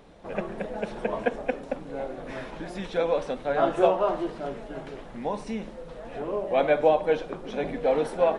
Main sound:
laughter